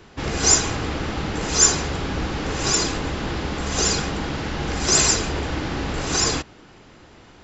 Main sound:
slide rail